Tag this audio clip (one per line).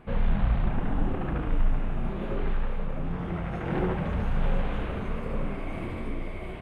freaky
low
sfx
sound-design
sounddesign
strange
weird